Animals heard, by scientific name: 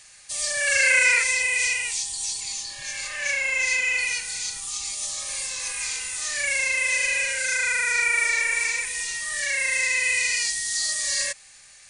Physalaemus albonotatus